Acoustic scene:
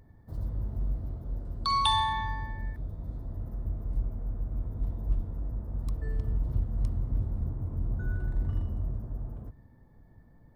car